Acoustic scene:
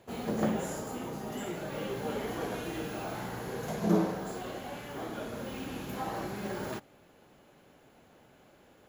cafe